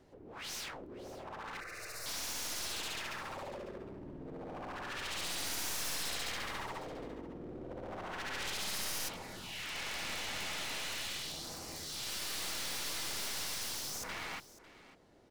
Square sound (400 hertzes) deformed by wahwah, phaser, flat in, flat out, giving a futuristic aspect
future, sound, square